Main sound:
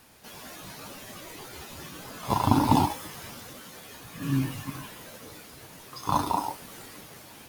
sniff